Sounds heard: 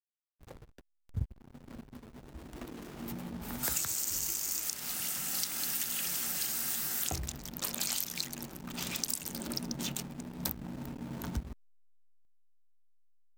running water